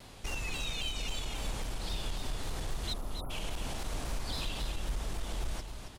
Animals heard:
Blackburnian Warbler, Hermit Thrush, Red-eyed Vireo